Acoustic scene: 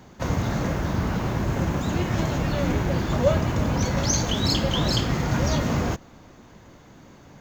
park